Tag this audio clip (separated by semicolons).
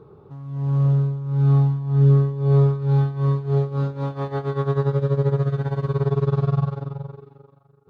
black; clarinet; fi; fiction; mirror; sci; tremolo